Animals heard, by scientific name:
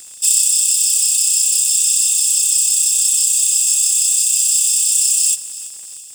Mecopoda elongata